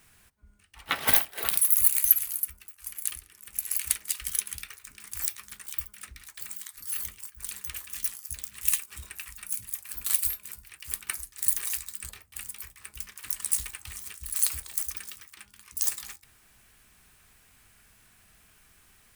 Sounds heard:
keyboard typing, keychain, phone ringing